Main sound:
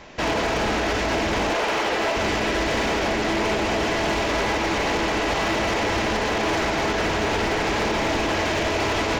fan